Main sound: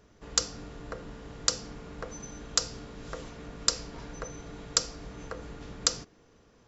valve